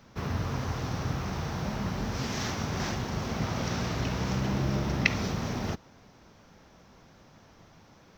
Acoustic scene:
residential area